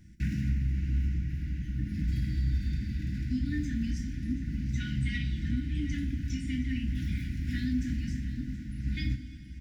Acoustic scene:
bus